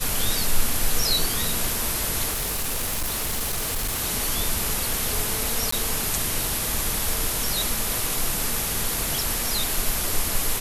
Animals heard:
Hawaii Amakihi, House Finch, Warbling White-eye